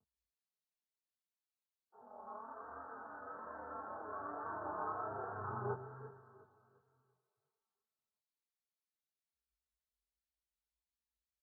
Noise Swell 1
noise, effect, fx